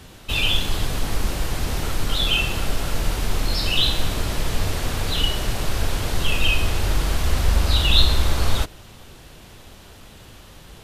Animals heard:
Red-eyed Vireo